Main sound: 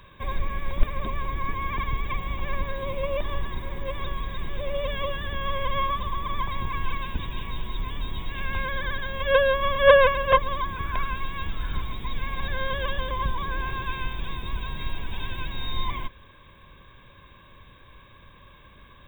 mosquito